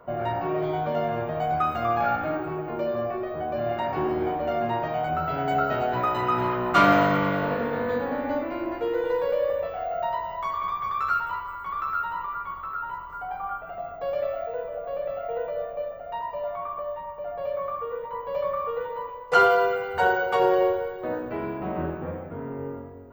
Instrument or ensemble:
solo piano